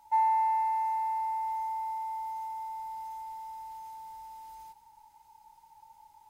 Sample of a saron key from an iron gamelan. Basic mic, some compression. The note is pelog 5, approximately an 'A'
pelog, saron, gamelan